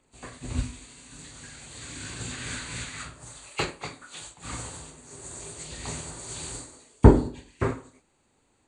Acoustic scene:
restroom